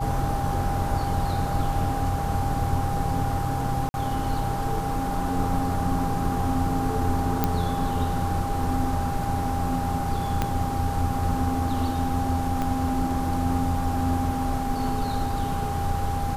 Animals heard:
Blue-headed Vireo